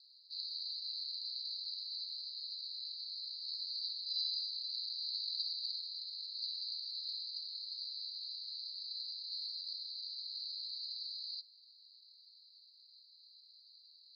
Sounds from the construction site.